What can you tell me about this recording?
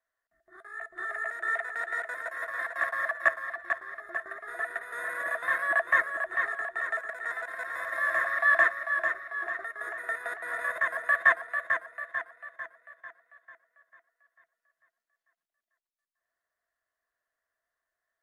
Skidding Scream 90bpm
My brother shouting into a tin can
gated, loop, Scream